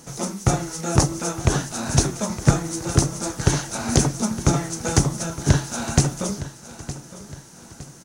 WASH2 Percussion
A collection of samples/loops intended for personal and commercial music production. For use
All compositions where written and performed by
Chris S. Bacon on Home Sick Recordings. Take things, shake things, make things.
free, guitar, voice, original-music, Indie-folk, synth, sounds, vocal-loops, loop, drum-beat, drums, melody, acoustic-guitar, samples, Folk, beat, piano, looping, indie